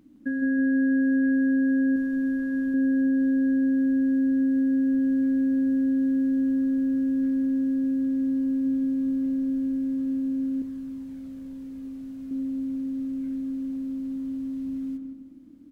Tuning Fork and Ukulele
The sound of a tuning fork applied to a tenor ukulele.
Foley, Fork, Tuning, Ukulele